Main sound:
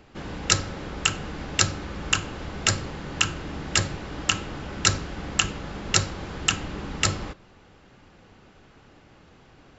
valve